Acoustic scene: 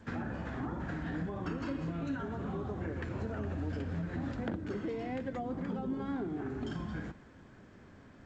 restaurant